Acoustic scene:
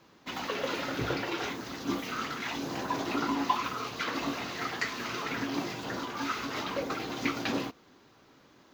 kitchen